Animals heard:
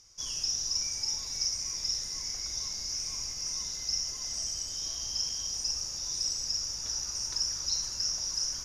Purple-throated Fruitcrow, Ringed Antpipit, Ringed Woodpecker, Rufous-capped Antthrush, Thrush-like Wren